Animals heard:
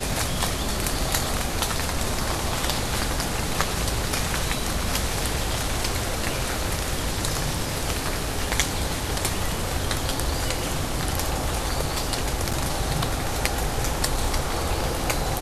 unidentified bird